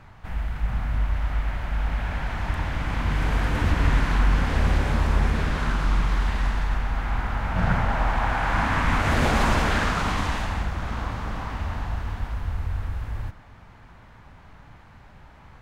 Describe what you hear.
Night Cars
Nighttime car traffic, slight electrical hum in background.